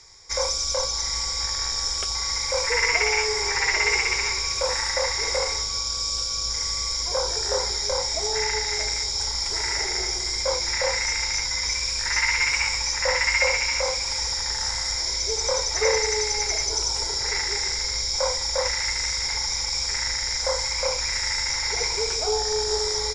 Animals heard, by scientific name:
Boana albopunctata, Boana lundii